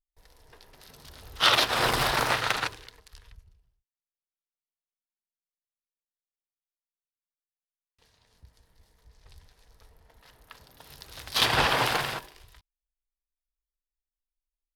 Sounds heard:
bicycle, vehicle